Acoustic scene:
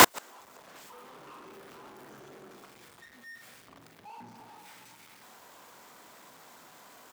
elevator